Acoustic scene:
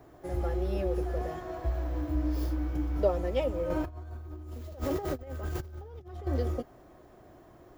car